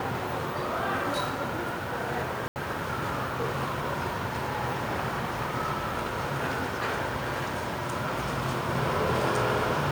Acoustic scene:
residential area